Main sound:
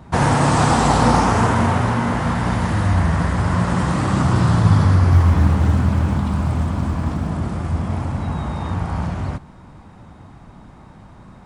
motorcycle